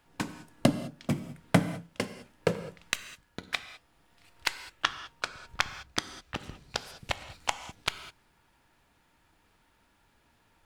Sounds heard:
run